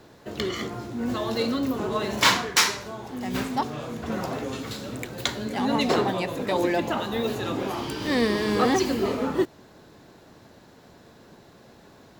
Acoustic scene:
restaurant